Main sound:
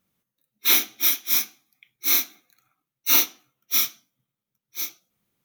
sniff